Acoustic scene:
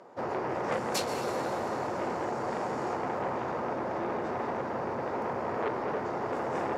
bus